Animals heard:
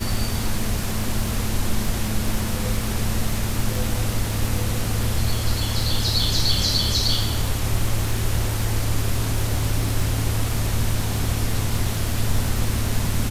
Black-throated Green Warbler, Ovenbird